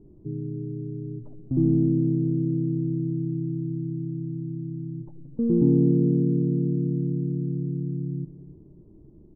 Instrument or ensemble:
electric guitar